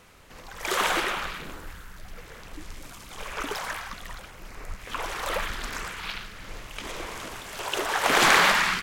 Foggy beach - gentle waves
Recorded on Zoom H2 on tripod at shoreline. Very foggy day- always lovely because it kills any distant sounds like traffic or people! Very calm, wind 1 m/s (inaudible), gentle waves washing onto the shore, some gravel sounds.
waves, field-recording, stereo, water